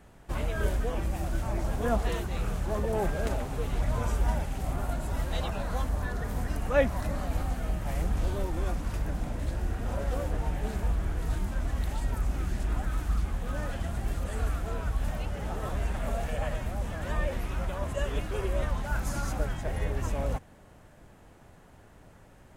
Festival Crowd 01
Festival Crowd LOOP 1/2. Recorded at the O2 Wireless Festival in Leeds
2006. Recorded with the Microtrack 2496 recorder.
audience, concert, festival, gig, crowd, atmosphere